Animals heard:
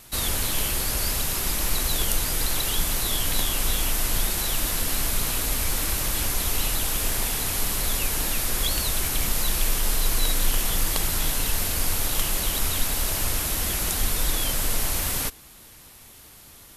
Eurasian Skylark